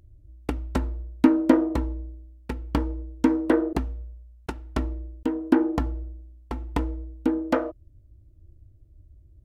djembe grooves fanga 120bpm
This is a basic Fangarhythm I played on my djembe. Recorded at my home.
africa, djembe, drum, ghana, percussion, rhythm